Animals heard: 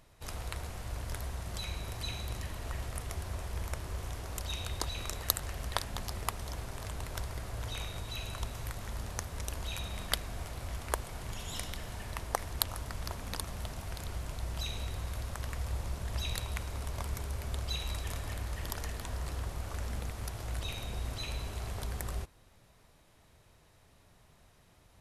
American Robin